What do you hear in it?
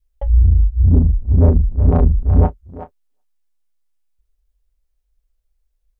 bass flappy
electronic, bass, loop, electro, synth, house, techno, rave, 120bpm, club, trance, dance, progression, bassline